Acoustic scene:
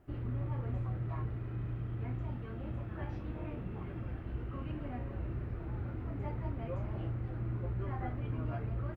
subway